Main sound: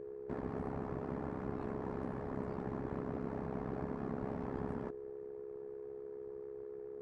airplane